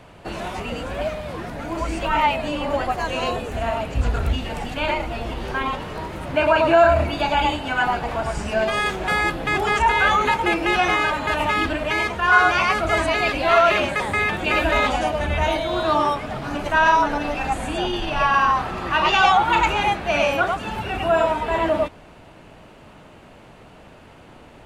domingo familiar por la educacion 02 - publico lejano y animadora
publico lejano
manies y barquillos cuchufli
animadora hablando
niños perdidos y enfermos
domingo, ohiggins, estudiantil, familiar, parque, publico, santiago, recital, educacion, park, chile, movimiento, crowd